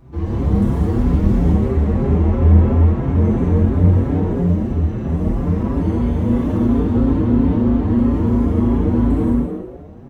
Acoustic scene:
bus